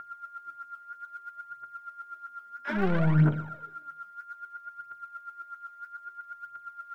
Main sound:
sigh